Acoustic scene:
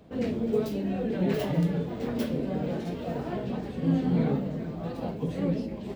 crowded indoor